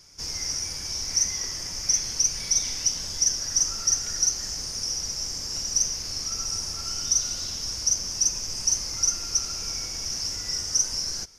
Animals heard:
Black-capped Becard, Buff-throated Woodcreeper, Dusky-capped Greenlet, Gray Antbird, Hauxwell's Thrush, Purple-throated Fruitcrow, White-throated Toucan